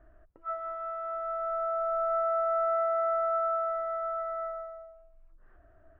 overall quality of single note - flute - E5
Part of the Good-sounds dataset of monophonic instrumental sounds.
instrument::flute
note::E
octave::5
midi note::64
good-sounds-id::114
dynamic_level::p